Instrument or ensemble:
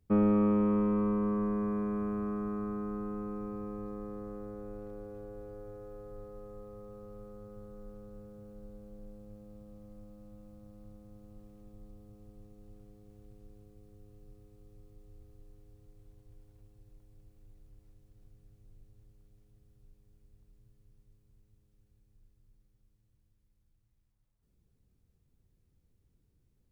grand piano